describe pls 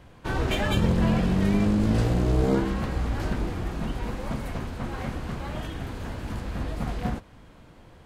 street busy near market people activity knife sharpening and traffic esp throaty busses pass slow close and nearby over cobblestones Cusco, Peru, South America